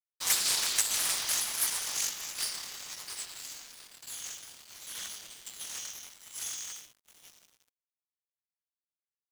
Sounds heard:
chime, bell